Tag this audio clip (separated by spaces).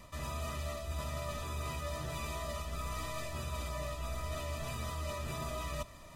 psycho attack scare dramatic stab jump-out startle film cinematic movie-surprise horror stabbing-music strings jump jump-scare